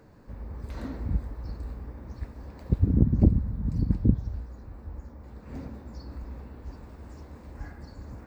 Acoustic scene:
residential area